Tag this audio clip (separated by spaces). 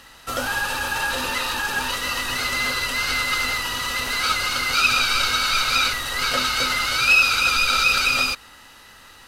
gas hob kitchen steam